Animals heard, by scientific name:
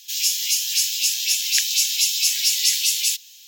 Cryptotympana takasagona